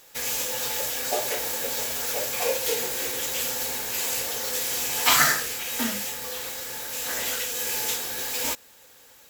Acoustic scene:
restroom